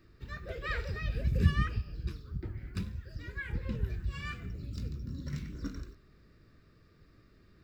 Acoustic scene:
park